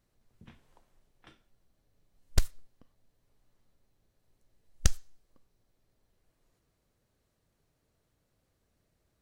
Series of hand slaps of differing timbres and dynamics, with short pauses between.